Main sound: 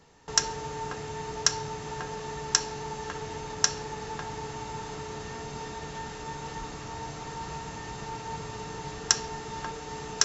valve